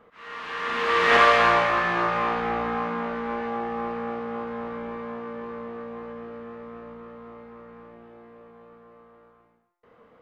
A thin, heavily distorted guitar chord with preverb effect.